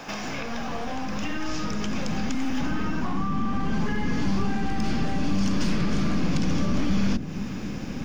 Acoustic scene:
cafe